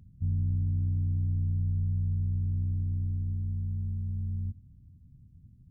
Beautiful metallic textures made by recording the sustain sound of a cymbal after it has been it. Recorded in XY-Stereo with Rode NT4 and Zoom H4 Handy Recorder.